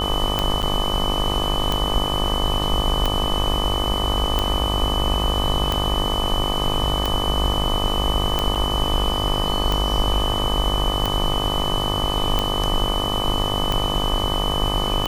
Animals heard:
Black-throated Green Warbler, Red-eyed Vireo